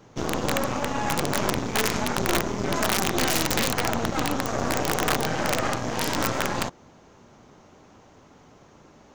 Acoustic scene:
restaurant